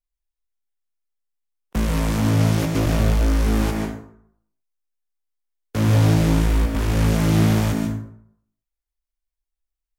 HUGE BASS
edm, LFO, Dub, free-bass, dubstep, low, Wobbles, effect, wobble, sub, bass